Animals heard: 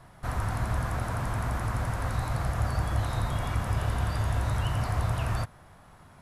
Gray Catbird